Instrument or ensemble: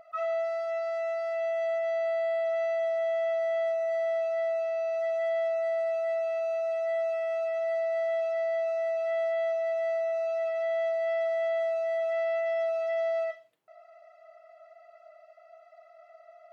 baroque soprano recorder